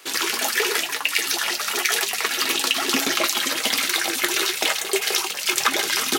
Water from tap
creek, pluming, spring, water